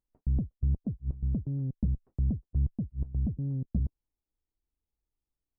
Drums loop Massive 120BPM-03
120bpm, drums, loop